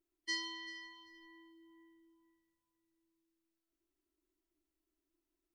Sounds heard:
glass